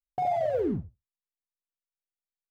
Attack Zound-01
A short electronic sound effect consisting of a pitchbend that goes
down in frequency. This sound was created using the Waldorf Attack VSTi within Cubase SX.
electronic, soundeffect